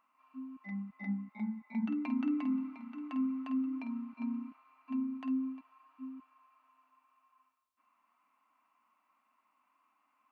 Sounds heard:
marimba and xylophone, mallet percussion, percussion, musical instrument, music